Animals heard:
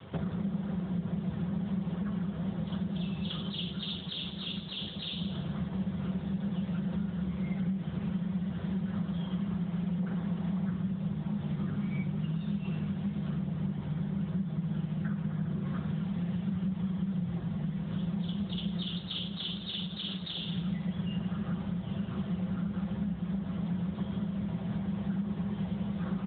Blue-headed Vireo, Hermit Thrush, Ovenbird, Red-winged Blackbird